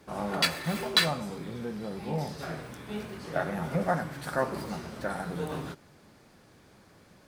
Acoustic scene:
crowded indoor